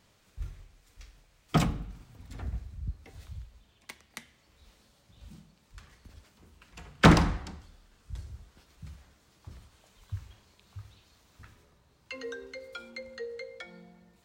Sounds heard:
door open close, footsteps, light switch, phone ringing